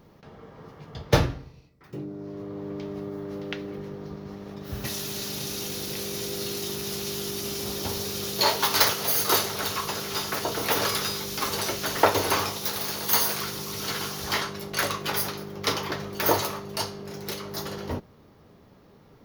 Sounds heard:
cutlery dishes, microwave, running water